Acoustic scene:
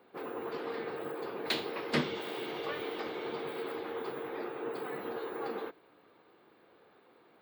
bus